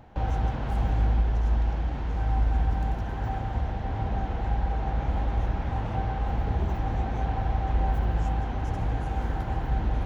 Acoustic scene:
car